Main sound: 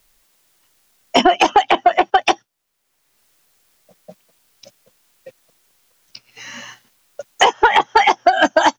cough